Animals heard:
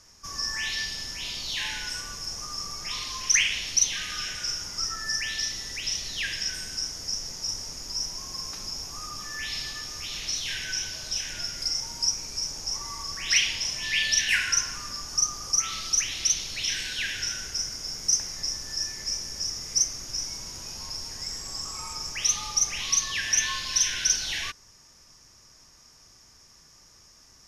Black-faced Antthrush, Hauxwell's Thrush, Screaming Piha